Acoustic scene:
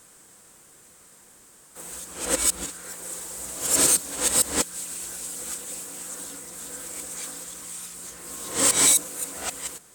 kitchen